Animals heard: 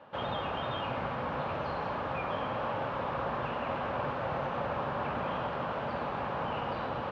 Gray Catbird, Veery